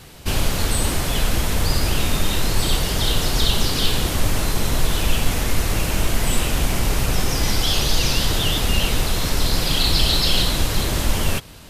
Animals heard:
Black-capped Chickadee, Chestnut-sided Warbler, Eastern Wood pewee, Mourning Warbler, Ovenbird, Red-eyed Vireo, Scarlet Tanager, Unknown